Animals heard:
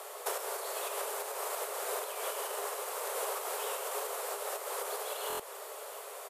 Hermit Thrush, Red-eyed Vireo